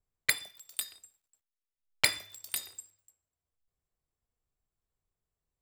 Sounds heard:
shatter, glass